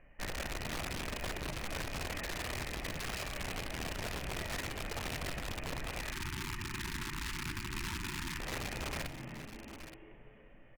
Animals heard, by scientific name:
Physalaemus marmoratus